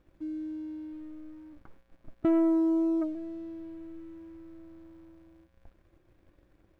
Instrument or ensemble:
electric guitar